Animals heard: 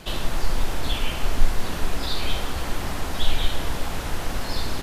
Ovenbird, Red-eyed Vireo